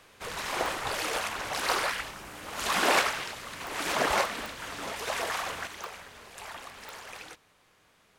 Duna River Beach ZOOM0002
beach, field-recording, Humans, Nature, Ocean, Peaceful, Peoples, River, sea, shore, soundscape, Spring, vast, water, waves, Wind